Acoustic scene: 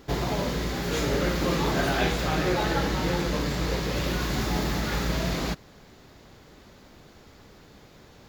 cafe